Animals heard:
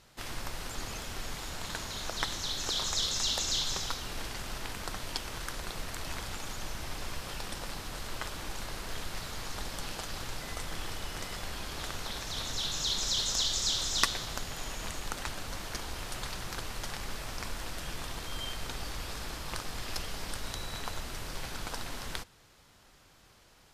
Golden-crowned Kinglet, Hermit Thrush, Ovenbird